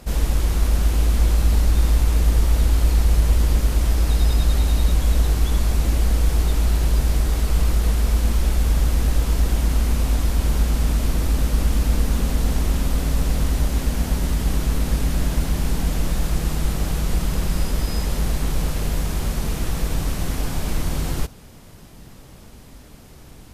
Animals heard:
Black-throated Green Warbler, Winter Wren